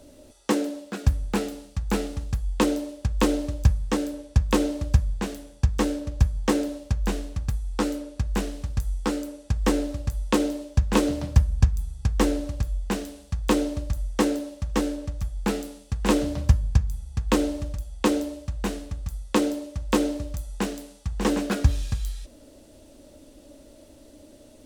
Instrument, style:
drum kit, rock